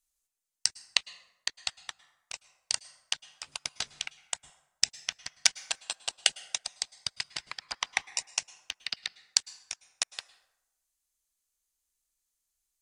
Sound of "clicks", made using a playstation 2 joystick, recorded with a very simple microphone and edited to be cleaner.
button, buttons, click, clicks, joystick, playstation, press, pressing, ps2